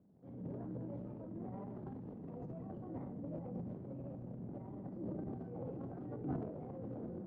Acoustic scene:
crowded indoor